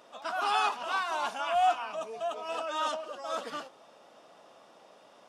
Laughter cues recorded with the male members of the cast of the play "Charley's Aunt", July 2019.